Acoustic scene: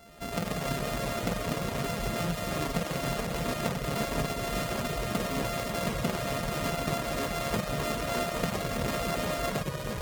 restaurant